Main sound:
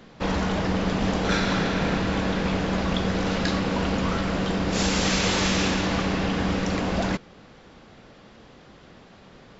pump